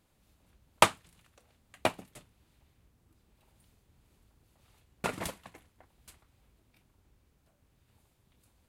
logs being thrown into basket
interior, logs, autumn